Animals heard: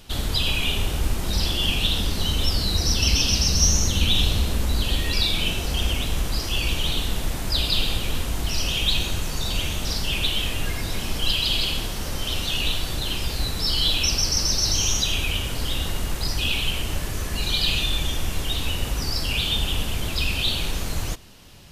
Black-and-white Warbler, Black-throated Blue Warbler, Red-eyed Vireo, Wood Thrush